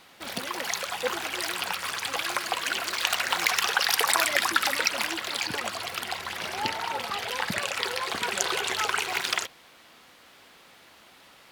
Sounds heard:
stream, water